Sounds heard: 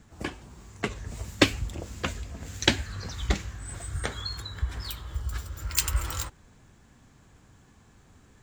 footsteps, keychain